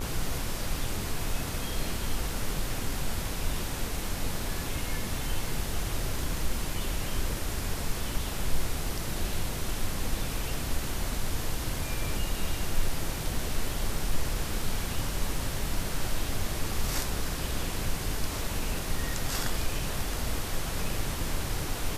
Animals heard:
Hermit Thrush